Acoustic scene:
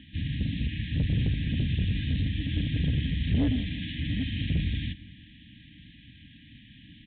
residential area